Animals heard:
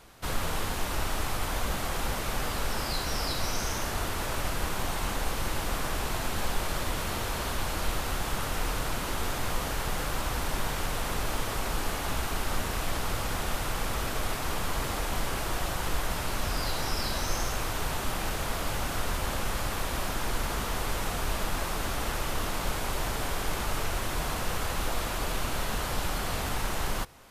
Black-throated Blue Warbler